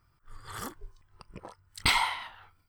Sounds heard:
liquid